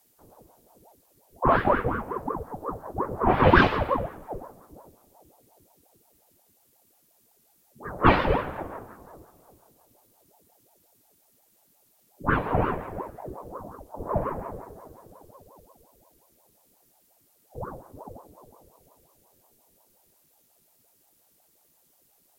Unedited sequence of sheet metal sounds. I am supposed to be fixing the grill with a piece of sheet metal but when I picked it up I heard the noise and could not resist. All I hear is more hiss. Must be the Samson USB microphone.
clang, boing, bang, metal